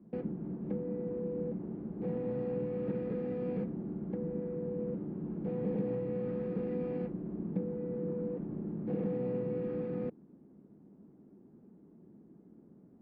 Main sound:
slide rail